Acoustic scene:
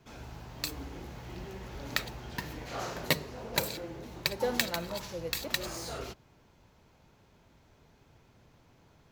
restaurant